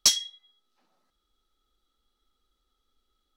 Sword Clash (53)
This sound was recorded with an iPod touch (5th gen)
The sound you hear is actually just a couple of large kitchen spatulas clashing together
clang, clanging, clank, clash, clashing, ding, hit, impact, iPod, knife, metal, metallic, metal-on-metal, ping, ring, ringing, slash, slashing, stainless, steel, strike, struck, sword, swords, ting